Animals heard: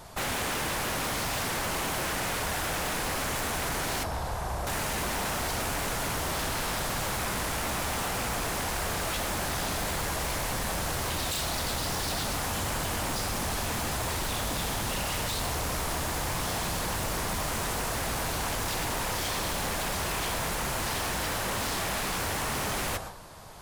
Common Yellowthroat, Gray Catbird